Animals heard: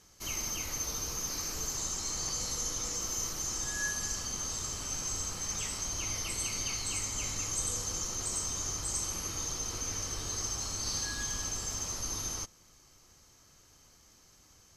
Cinereous Tinamou, Gray-fronted Dove, White-winged Becard, unidentified bird